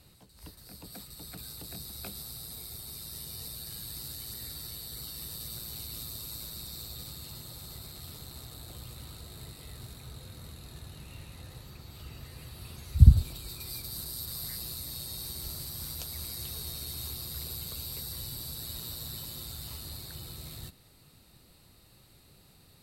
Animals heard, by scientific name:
Neocicada hieroglyphica